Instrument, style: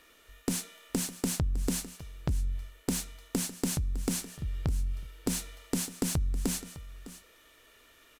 drum kit, rock